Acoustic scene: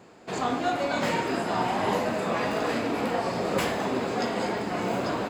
restaurant